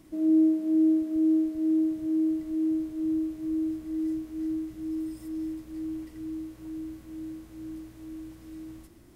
Making my singing bowl sing
singing, bell, tibetan, sing, ringong